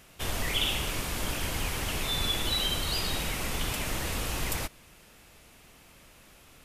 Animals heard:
American Robin, Hermit Thrush